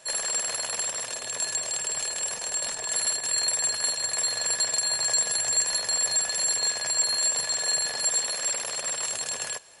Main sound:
alarm